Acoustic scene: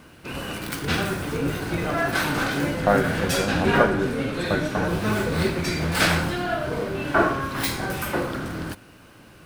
crowded indoor